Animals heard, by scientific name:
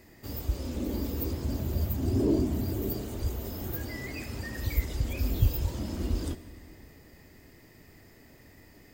Cicadetta cantilatrix